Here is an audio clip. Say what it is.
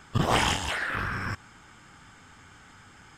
Z-Attack 03a From my ZOMBIE VOICE sound pack.